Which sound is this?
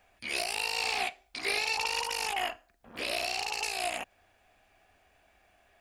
Zombie - subject C - zombie brat - crying.
Alien, Creature, Cry, Design, Fi, Fiction, Fiend, Ghoul, Horror, Monster, Sci, Science, Sci-Fi, Sound, Vocal, Voice, Zombie